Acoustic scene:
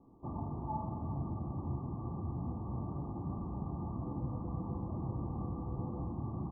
subway